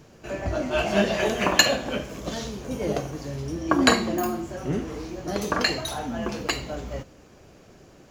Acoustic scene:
crowded indoor